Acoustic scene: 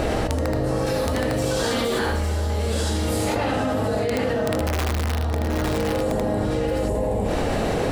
cafe